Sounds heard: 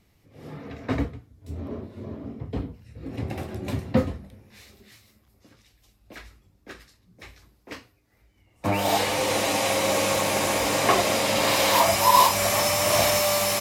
footsteps, vacuum cleaner, wardrobe drawer open close